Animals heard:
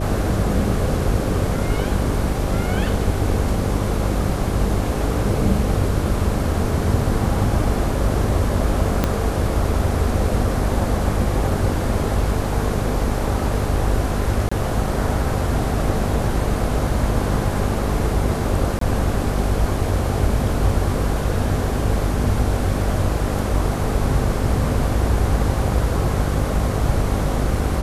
Wood Duck